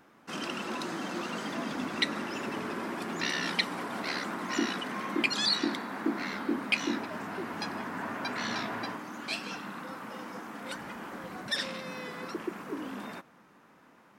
Woodville Wetlands ambiences 2020 06 27 (3)
Ambient recordings from Woodville Wetlands, at Woodville, South Australia. Ducks, pidgeons, seagulls, magpies, noisy miners and other birds can be heard. Drill and traffic noise in the background.
Recorded with BOYA BY-MM1 in a Redmi Note 5 phone using Hi-Res Audio Recorder App
ambience, Australia, bird, birds, birdsong, boya, duck, field-recording, lake, magpie, nature, noisyminer, Pidgeon, seagull